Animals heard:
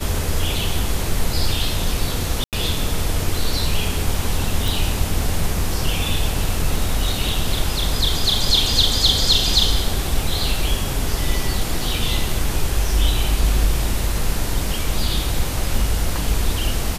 Ovenbird, Red-eyed Vireo